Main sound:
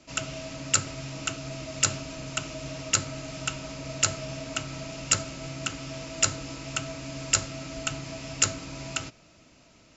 valve